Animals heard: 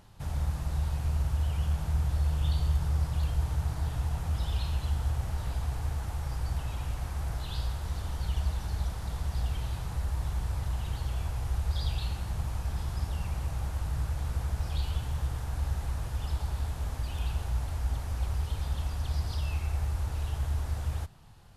Ovenbird, Red-eyed Vireo